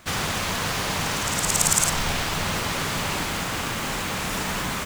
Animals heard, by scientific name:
Chrysochraon dispar